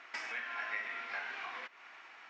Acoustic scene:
cafe